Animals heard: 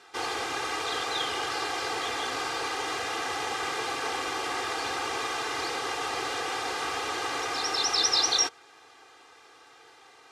Fox Sparrow, MacGillivray's Warbler